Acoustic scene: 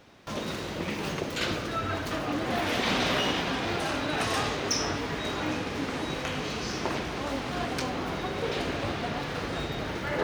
subway station